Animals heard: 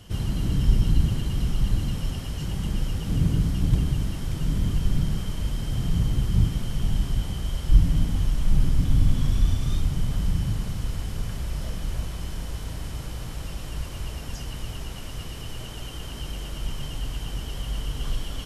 Boat-billed Flycatcher, Rufous-capped Warbler